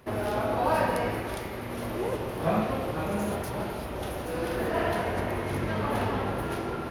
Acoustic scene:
subway station